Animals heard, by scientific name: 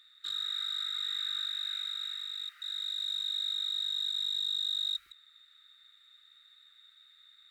Oecanthus dulcisonans